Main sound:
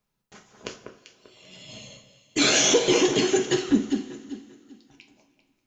cough